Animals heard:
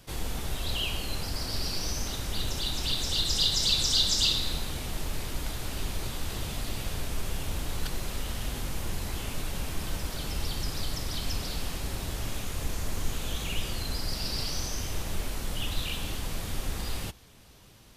Black-throated Blue Warbler, Eastern Wood pewee, Ovenbird, Red-eyed Vireo